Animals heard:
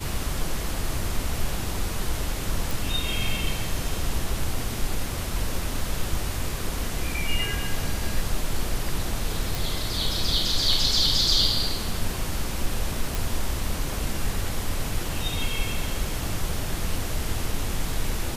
Ovenbird, Wood Thrush